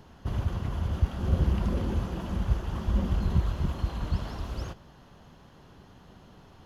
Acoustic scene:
park